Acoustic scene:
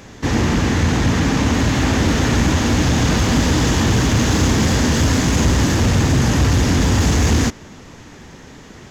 subway station